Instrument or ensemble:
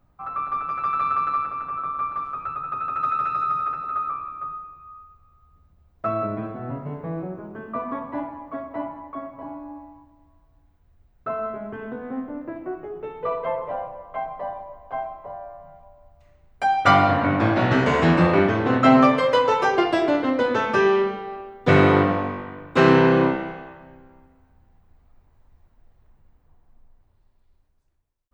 solo piano